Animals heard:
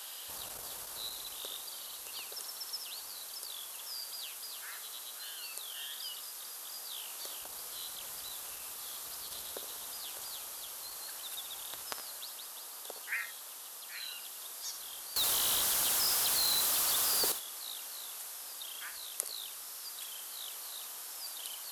Chinese Hwamei, Eurasian Skylark, Hawaii Amakihi